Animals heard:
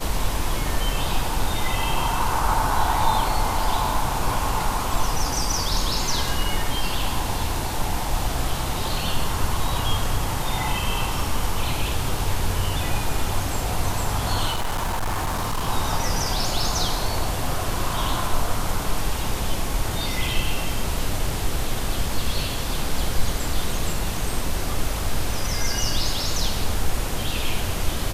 Blackburnian Warbler, Chestnut-sided Warbler, Eastern Wood pewee, Ovenbird, Red-eyed Vireo, Wood Thrush